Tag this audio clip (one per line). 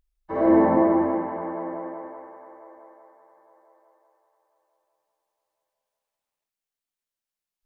chord
melody